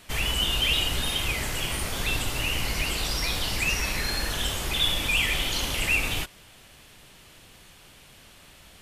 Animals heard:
American Robin